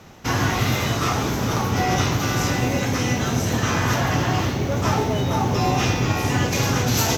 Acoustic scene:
crowded indoor